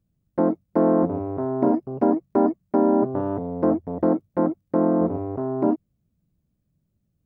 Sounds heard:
piano, keyboard (musical), musical instrument, music